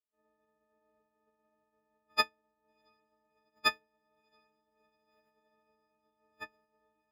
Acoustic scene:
kitchen